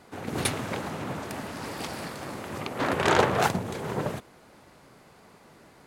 Sailing Ambience - Low Wind
Soundscape recording during a sailing trip. In this example, the wind was low so the sail was rarely full and instead flops lazily from side to side. This was the focus of this recording but of course a range of other sounds - waves, creaks, clanks - are heard also.
This was recorded using a Rode NT4 (in a Rycote WS4 blimp) into a Sony PCMD50 in 2007. I was lying on my back with my head against the mainmast and the microphone pointing up in the direction of the mainmast to try and capture the left-right movement of the sail's boom in the stereo image.
The boat's name is Rún na Mara which translates from Irish to 'Secret of the Sea'. The recording was made somewhere along the west coast of Scotland.
boat, rigging, sea